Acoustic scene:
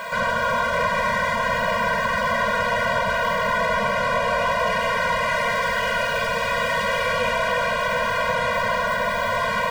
street